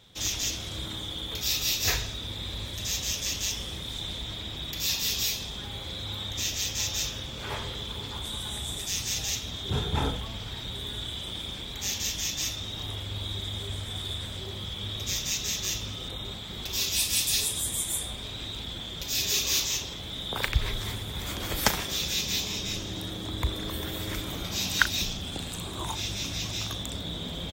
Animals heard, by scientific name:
Pterophylla camellifolia